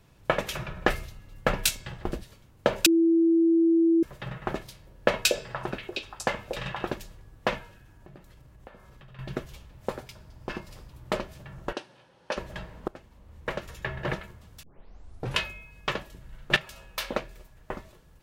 Metal Footsteps
Me walking on a metal grate in hard soled shoes. Some of the sounds are unpleasant but most are salvageable if you are looking for a casual walking sound.
footstep, foley, metal, creak, squeak, step